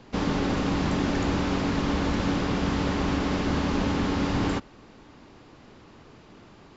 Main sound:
pump